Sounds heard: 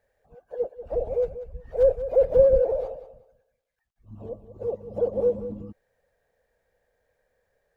bird, wild animals, animal